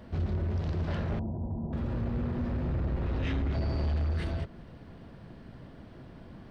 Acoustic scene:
bus